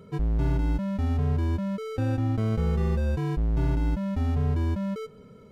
Rivalry - 8 bit music loop
A short 8 bit music loop.